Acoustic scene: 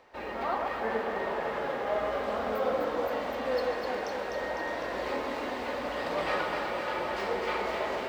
restaurant